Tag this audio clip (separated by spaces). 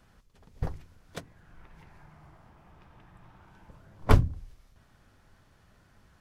car door